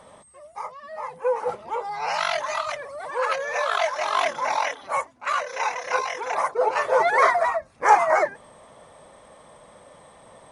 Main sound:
dog bark